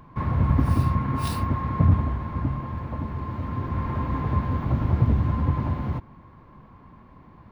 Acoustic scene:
car